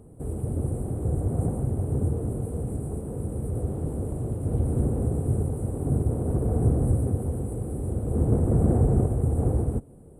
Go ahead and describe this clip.
diseño de ambiente Paraguaná
this is a background ambient sound design, made from: wind in a bottle, palm trees, insects, and strong wind. all this I recorded in "peninsula de paraguaná", venezuela with an Mkh416. Thx! and Enjoy!
ambience, background